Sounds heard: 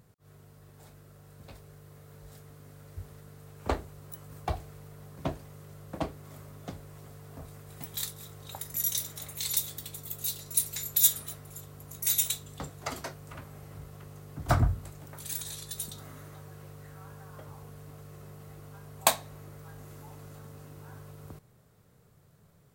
door open close, footsteps, keychain, light switch